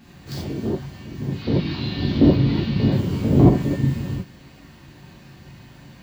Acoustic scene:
residential area